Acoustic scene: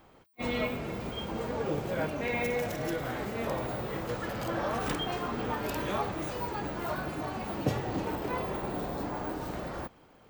cafe